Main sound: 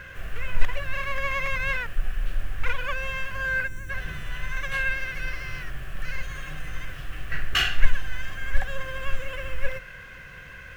mosquito